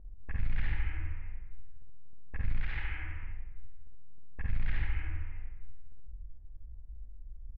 mobile suit1
game, large, machine, machinery, robotic, science-fiction, sci-fi